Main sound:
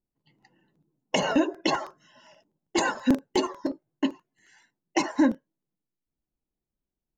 cough